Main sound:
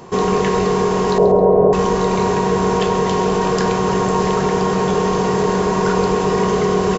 pump